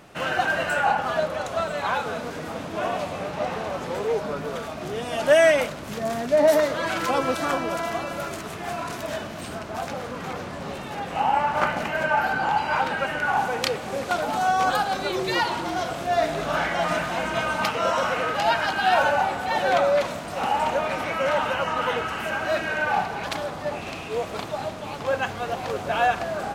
market ext Palestine arabic voices vendors throaty traffic good movement shopping carts pushed past orange vendor on PA sounds like prison guard Gaza 2016
market, traffic, vendors